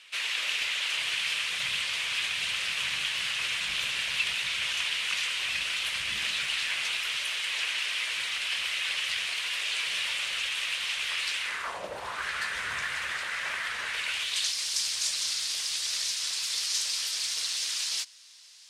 rain / light thunder, often
4:40 little cough
process of rain, goes light in end
ambience, natura, rain, thunder